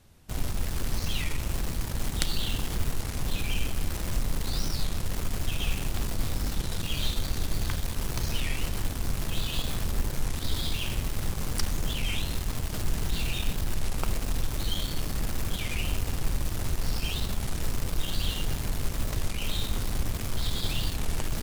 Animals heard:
Ovenbird, Red-eyed Vireo